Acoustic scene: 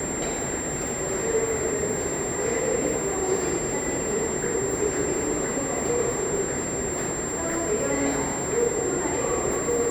subway station